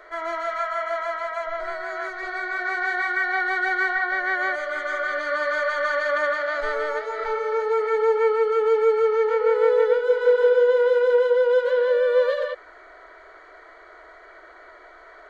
The Erhu (Chinese: 二胡; pinyin: èrhú; [ɑɻ˥˩xu˧˥]) is a two-stringed bowed musical instrument, more specifically a spike fiddle, which may also be called a Southern Fiddle, and sometimes known in the Western world as the Chinese violin or a Chinese two-stringed fiddle. It is used as a solo instrument as well as in small ensembles and large orchestras. It is the most popular of the Huqin family of traditional bowed string instruments used by various ethnic groups of China. A very versatile instrument, the erhu is used in both traditional and contemporary music arrangements, such as in pop, rock, jazz, etc. and makes a calm sound.
DeadEvolution, Jason